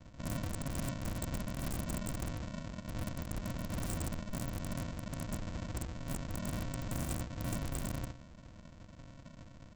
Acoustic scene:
crowded indoor